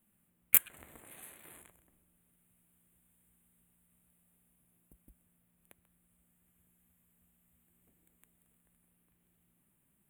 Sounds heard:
fire